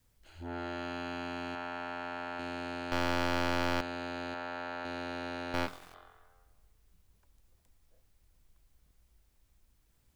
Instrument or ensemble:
accordion